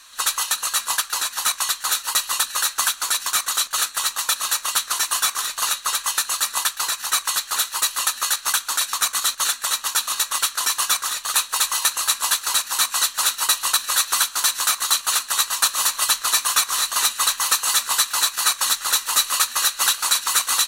Krakebs127bpm
6 takes recorded in MS stereo with AKG 414 and Octava Omni of me playing Krakebs, overdubbed, panned and mixed in Protools.
gnawa, Krakebs, MSstereo, overdubs, Qarqebs